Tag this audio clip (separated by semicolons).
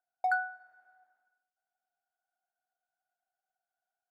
bell; Synth; Video-Game